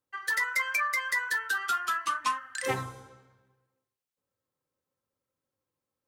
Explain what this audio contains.
Cartoon Game Zany Ending
Cartoon, Ending, Game, Zany